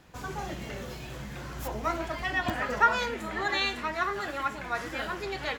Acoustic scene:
crowded indoor